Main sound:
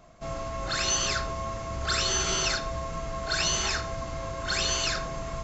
slide rail